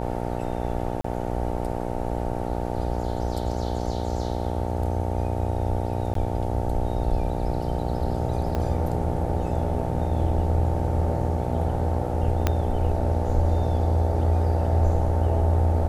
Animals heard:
Blue Jay, Ovenbird